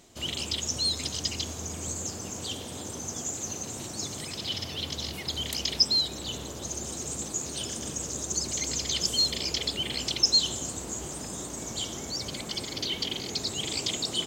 20180313.forest.ambiance
forest ambiance, many birds calling, some insects and wind on trees. Audiotechnica BP4025 into SD MixPre-3
ambiance, wind, field-recording, trees, birds, nature, forest, south-spain